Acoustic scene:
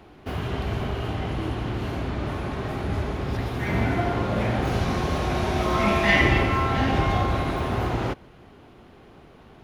subway station